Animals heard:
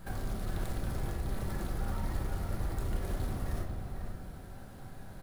Canada Goose, Snow Goose